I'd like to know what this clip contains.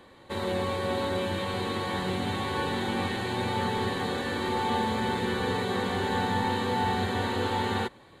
More blurred atmospheric sounds from a female vocal samples.
ambience, atmospheric, blurred, emotion, ethereal, floating, synthetic-atmospheres